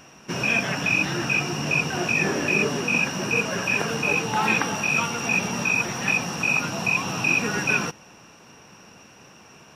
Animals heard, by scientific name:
Oecanthus fultoni